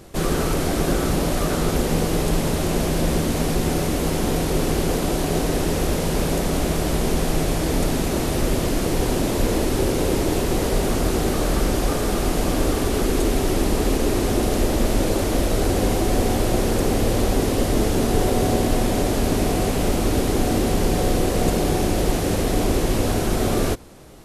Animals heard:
unidentified bird